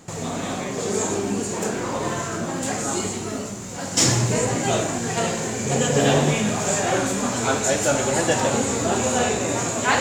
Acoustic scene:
cafe